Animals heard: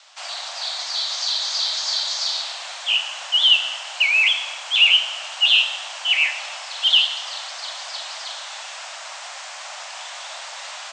Ovenbird, Scarlet Tanager